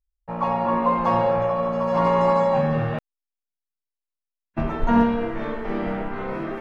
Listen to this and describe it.
Ambience,Piano,LargeHall
A grand piano being played in a large hall in london
Large-Hall, Grand-Piano, Ambience, Piano